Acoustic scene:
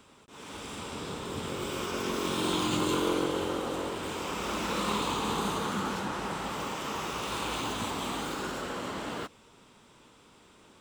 street